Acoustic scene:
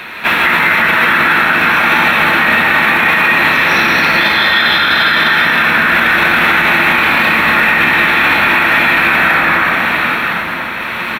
park